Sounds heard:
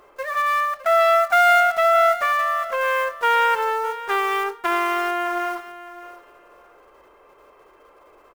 trumpet, brass instrument, musical instrument, music